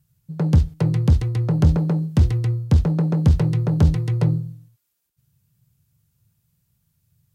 a Balearic disco electronic drum-loop. Inspired by the Happy Mondays.
made on Direct wave (a multi-sampler VST plugin by Image Line ), running FL Studio as a host.